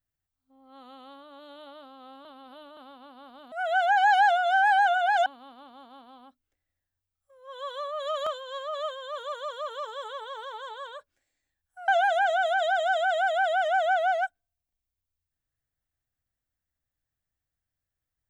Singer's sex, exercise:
female, long tones